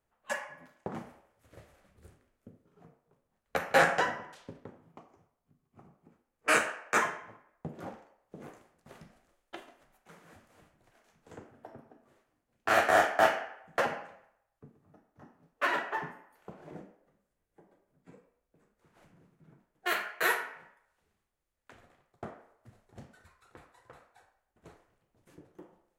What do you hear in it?
Nauloja irrotetaan laudasta / Rusty nails, removing nails from boards in a room, creaking and squeaking, interior
Ruosteisia nauloja irrotetaan laudoista huonetilassa, narinaa, narahtelua ja kirskumista. Sisä.
Paikka/Place: Suomi / Finland / Vihti, Ojakkala
Aika/Date: 18.03.1997
Board, Tehosteet, Creak, Finnish-Broadcasting-Company, Narista, Irrottaa, Irti, Yle, Squeak, Lauta, Yleisradio, Wood, Interior, Naula, Soundfx, Nail, Puu, Suomi, Irrotus, Vinkua